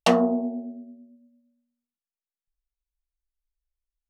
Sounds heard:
snare drum, drum, percussion, musical instrument, music